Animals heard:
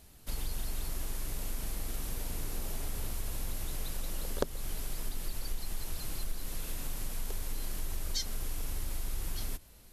Hawaii Amakihi